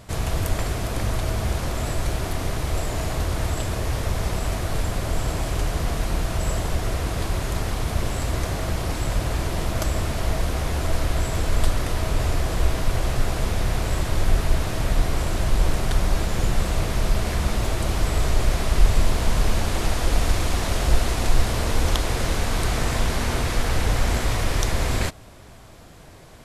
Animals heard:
Golden-crowned Kinglet